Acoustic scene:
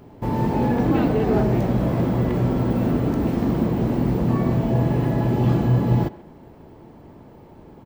crowded indoor